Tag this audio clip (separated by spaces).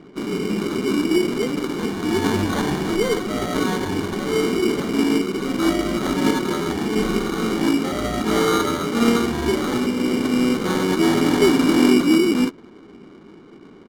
field-recording Accordion city Paris street-music